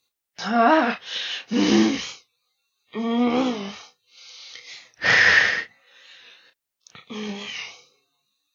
voice of user AS026857